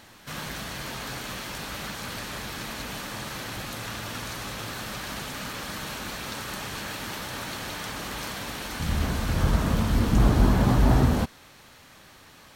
Heavy rain and thunderstorm
Recorder on 28 Dec. 2020 at night.